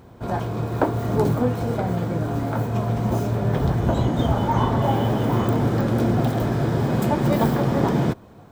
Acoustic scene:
subway station